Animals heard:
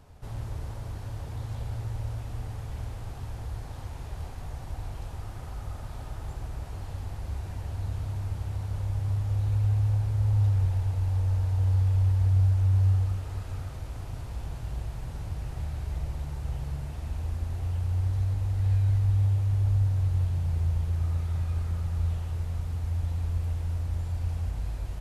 Gray Catbird